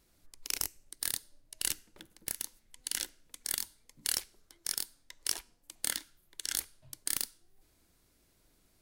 mySound MES Chaima
Barcelona, Mediterania, mySound, Spain